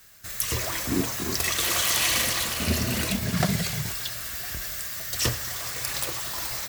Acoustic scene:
kitchen